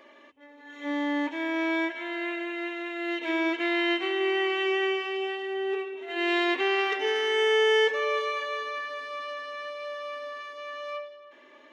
A sad violin lick
acoustic, sad, violin